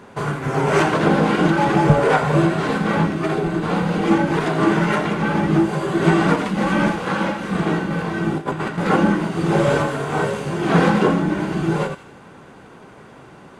fire - memory #3 fires of Kuwait, oil wells burning .acoustic without overdubs or electronic processing.